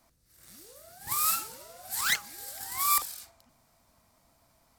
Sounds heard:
fireworks, explosion